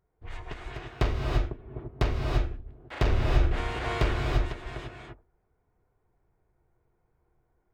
Massive Loop -38
An experimental loop with a slight melodic touch created with Massive within Reaktor from Native Instruments. Mastered with several plugins within Wavelab.
120bpm, drumloop, experimental, loop, minimal